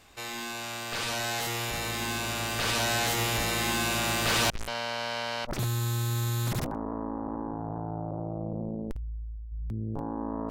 harmonic fun(half magnitude)
A singe-tone sine wave of less than
440 hertz and .71 decibels. Increased the amplitude
by using the equalizer, then increased the amplitude
again without clipping both times. The addition of
harmonics after first changing pitch in random
segments. The pitch is changed then as is the
volume or amplitude.